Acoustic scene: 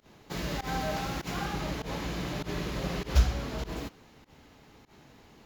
cafe